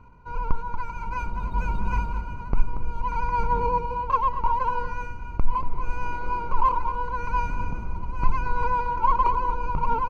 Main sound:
mosquito